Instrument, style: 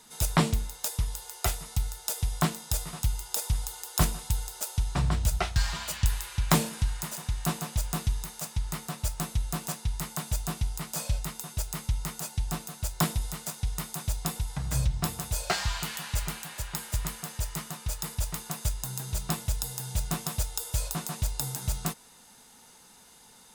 drum kit, latin